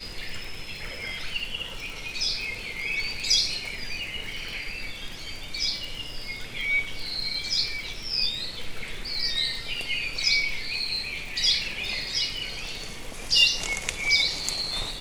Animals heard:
Apapane, Hawaii Akepa, Hawaii Creeper, Red-billed Leiothrix